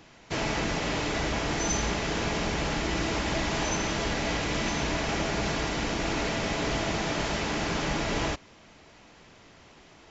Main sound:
fan